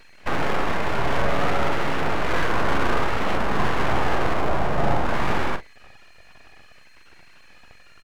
piano torture
The sound of a piano totured into a screaming atonal noise. I cannot stop doing this. Part of my Hazardous Material pack.
noise, music, distortion, dark, processed, piano, sci-fi, electronic, electro